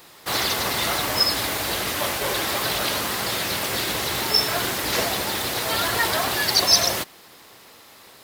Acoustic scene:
residential area